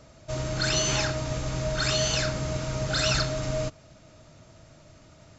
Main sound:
slide rail